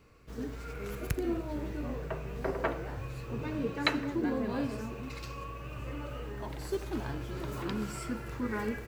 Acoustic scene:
restaurant